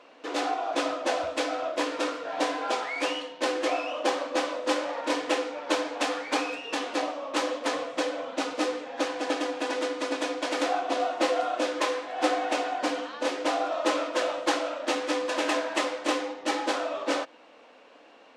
BAtucada
Radio Talk - Stadium - Recording - Soccer - Ambience